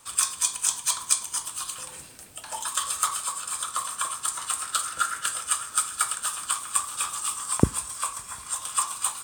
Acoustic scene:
restroom